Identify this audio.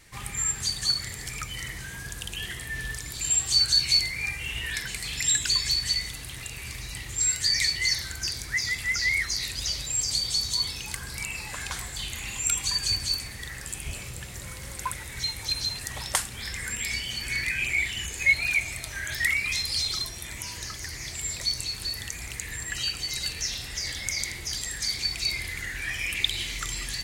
Small Creek & Birds
A small creek and lots of birds in the surroundings.
Recorded with a Marantz and two DPA 4061s on the ground with two metres between them.
river, summer, forest, liquid, water, background-sound, ambient, relaxing, ambience, flow, stream, nature, trickle, wild, creek, atmos, soundscape